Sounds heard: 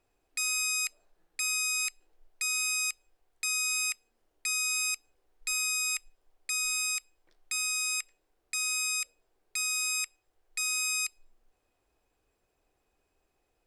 alarm